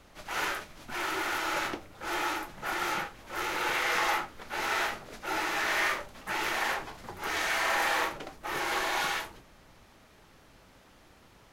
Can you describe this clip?
goats milking in plastic bucket
Farmer milking a goat by hand. Bucket is half-full of milk. Goats and bucket stands on a wooden platform.
bucket, chevre, full, Goat, lait, Milking, plastic, plastique, plein, seau, traite